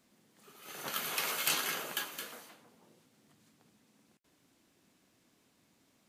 Opening a shower curtain.